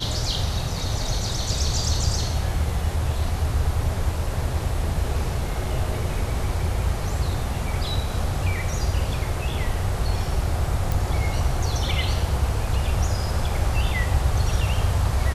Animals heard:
Gray Catbird, Ovenbird, Red-eyed Vireo